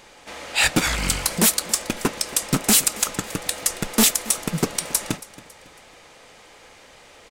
generic beatbox 3
3, beatbox, dare-19, generic